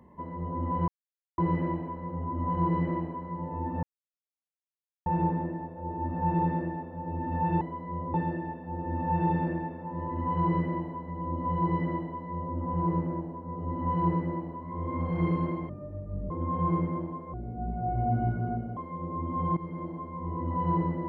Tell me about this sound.
Unsafeness - retro 80s ( Suspence type)
darkness, retro, 80s, Unsafeness, dark, suspence